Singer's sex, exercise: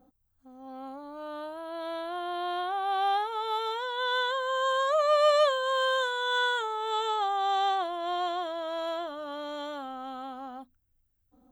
female, scales